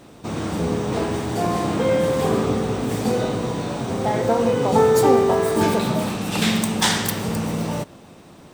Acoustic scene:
cafe